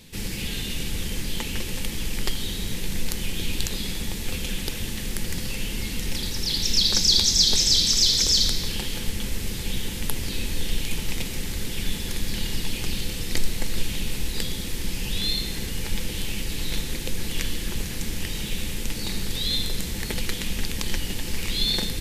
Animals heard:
Hermit Thrush, Ovenbird, Red-eyed Vireo